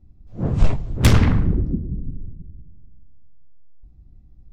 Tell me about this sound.
You hit a monster with the Encyclopedia Mortis! A woosh sound and a dull, heavy thunk.
From my short, free, artistic monster game.